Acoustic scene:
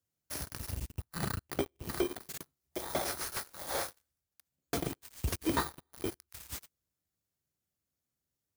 restroom